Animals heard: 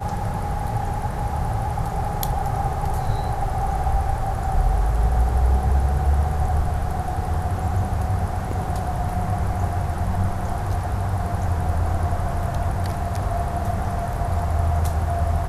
Common Grackle